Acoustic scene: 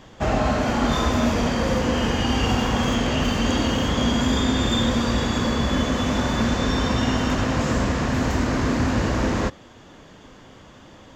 subway station